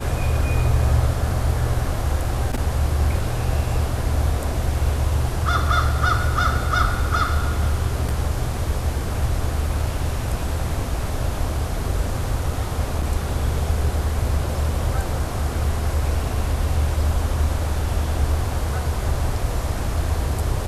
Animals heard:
American Crow, Tufted Titmouse